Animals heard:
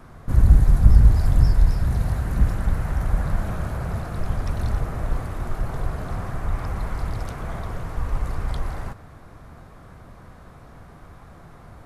American Goldfinch